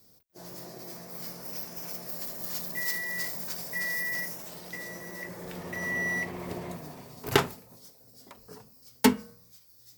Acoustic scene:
kitchen